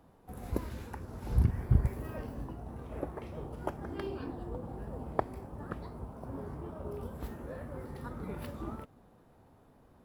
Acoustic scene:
park